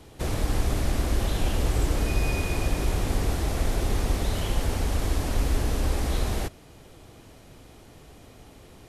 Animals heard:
Blue Jay, Red-eyed Vireo